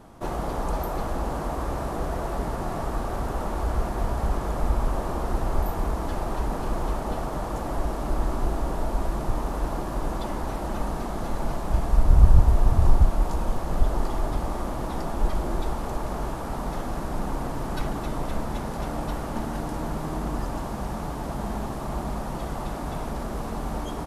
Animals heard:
Red-bellied Woodpecker